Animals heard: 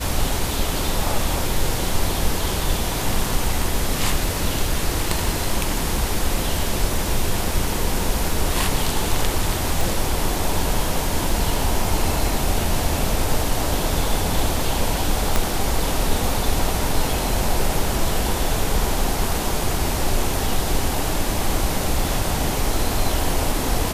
Ovenbird, Red-eyed Vireo